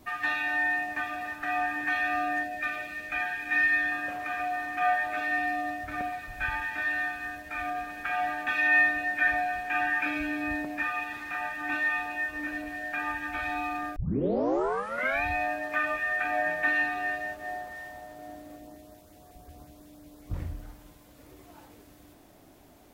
The old church bell of my village in Cyprus. This church bell probably still exists, but we don't hear it very often because they replaced it with an electric one which doesn't produce the same sound. The old church bell was manual, and it was never the same because each person ringing it was adding its own speed, rhythm etc.
The electrick one is always the same all the time.
The church bell was recorded on Saturday, the 3rd of April 2010, at 11 pm. It was the call for the Easter Service which starts at 11 pm and finishes just before 3 am in the morning.
It was recorded with a nokia n95 mobile phone, and I had to boost the volume.
The recording quality is not the best, but I want to keep this sound because I grew up with it and I don't want it to disappear.
Nikos